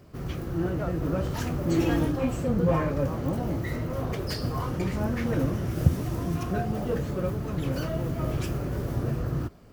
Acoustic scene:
subway